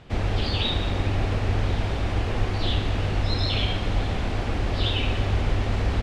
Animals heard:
Red-eyed Vireo